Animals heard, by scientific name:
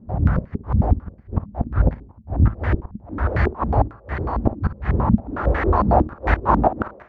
Cicada orni